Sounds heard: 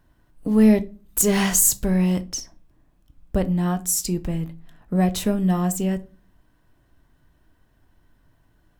female speech and woman speaking, speech, human voice